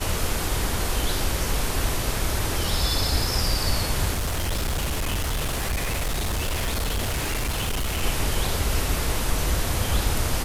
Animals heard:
Orange-crowned Warbler